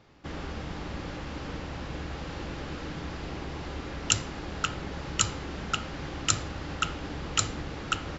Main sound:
valve